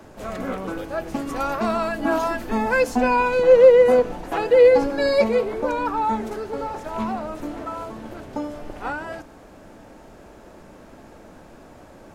We take a walk through Limerick's Milk Market. People sell and buy. We hear a lovely lady busking from 1.00 to 3.00.
Recorded with Sony PCM-D50.